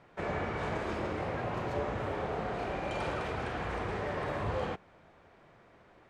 Amusement arcade-01
Recorded this on my ipod touch 3G with Blue Mikey microphone using a FiRe app. I recorded it on Brighton Pier in the amusement arcade.
It's always interesting to find out.
Amusement, arcade, machines, slot